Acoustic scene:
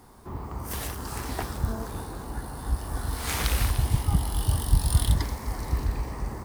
park